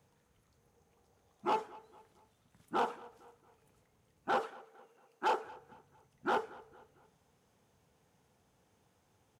amb - cecebre 12 chu
dog, trees